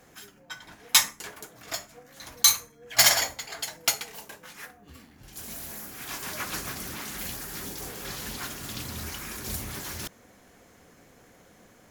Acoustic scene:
kitchen